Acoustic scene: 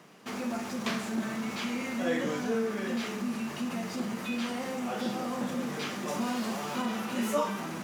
cafe